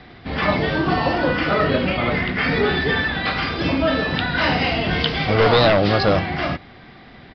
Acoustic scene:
restaurant